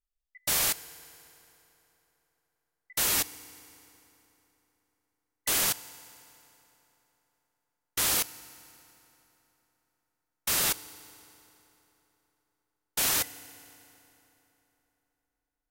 pag opacity 1
Sound opacity (second example on sound transparency and opacity)
This sound sample is a companion to my talk and paper presented at FOTEO ("Faire oeuvre, transparence et opacité") at Université Laval, Visual Art Department, May 2008. The paper title is: "Transparence sonore : acoustique physique; opacité sonore : un phénomène psychoacoustique; implications en création sonore".
This example illustrates the "sound opacity" associated with psychoacoustic masking. A target (small tone) is presented with a mask (noise). Depending on the temporal position of the target in relation with the mask, the target is masked or not. In this example, the target is presented first, then closer to the mask, then with the mask, and finally after the mask. Masking, is what I presented as sound opacity in my talk.
sound-opacity, philippe-aubert, gauthier